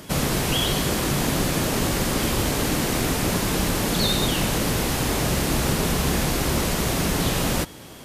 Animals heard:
Blue-headed Vireo